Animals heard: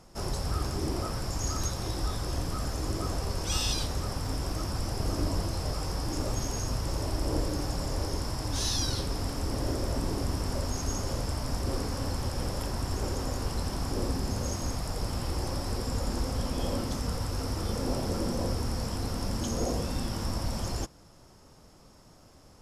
American Crow, Black-capped Chickadee, Gray Catbird